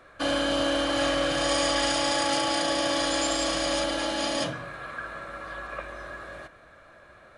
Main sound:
train